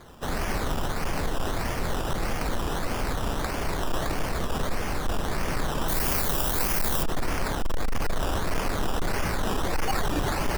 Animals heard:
Black-throated Green Warbler, Blackburnian Warbler, Red Squirrel